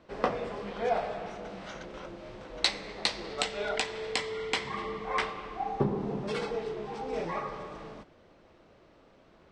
08.05.2013: about 15.00. An old tenement courtyard on Gorna Wilda st in Poznan. Sounds produced by workers.
marantz pmd661 + shure vp88
tenement, poznan, poland, echo, courtyard